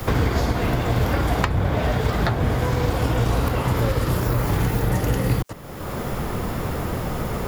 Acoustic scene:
residential area